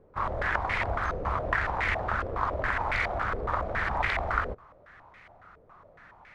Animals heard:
Hairy Woodpecker